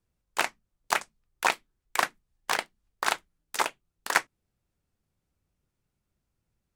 It was recorded by professionals in the studio.
Recorded with Pro Tools 9, interface digidesign 192, mic neumann u87.
Kiev, Ukraine.
claps, clap, pop, percussion, drums